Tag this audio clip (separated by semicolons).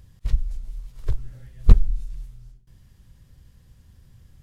Furniture; Hit